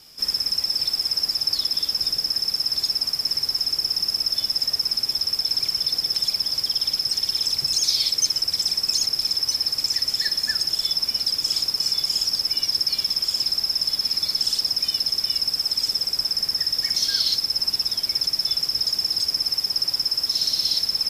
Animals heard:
Fork-tailed Drongo, Red-chested Cuckoo